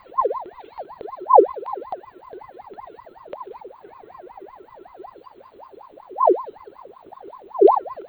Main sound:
mosquito